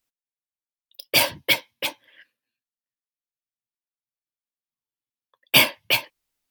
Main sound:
cough